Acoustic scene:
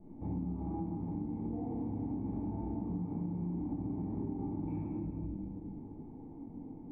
restaurant